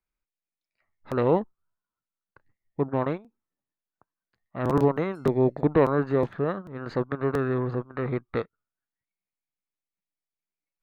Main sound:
cough